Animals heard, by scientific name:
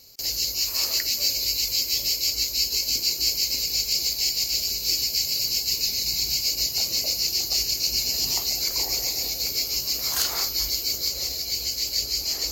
Cicada orni